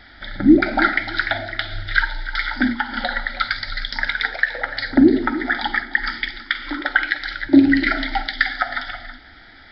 Creepy Hellish Bubbling
Hellish noise of boiling liquid artwork.
hell, eerie, bubbles, boiling, creepy, horror, noise, liquid